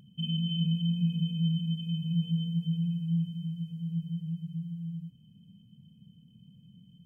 a synthetic whistle in the dark.
abstract, effect, electronic, sci-fi, sfx, sound-effect, soundeffect